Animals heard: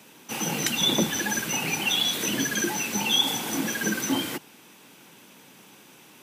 Red-fronted Tinkerbird